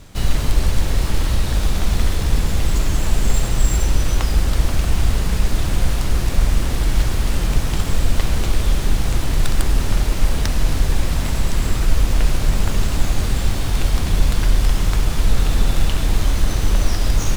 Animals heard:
Black-and-white Warbler, Black-throated Green Warbler, Golden-crowned Kinglet, Winter Wren